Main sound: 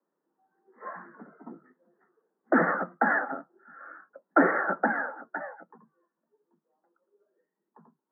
cough